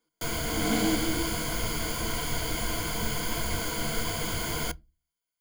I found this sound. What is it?
Transformer Buzzing Noise
Here is a pretty awesome sound I created by adding alittle things here and there to a sound made by "f4ngy", it reminds me of the movie transformers a bit.
Here's a link to the original sound that made this all possible: